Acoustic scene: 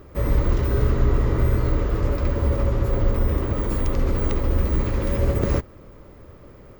bus